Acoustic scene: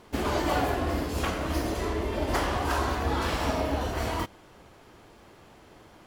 restaurant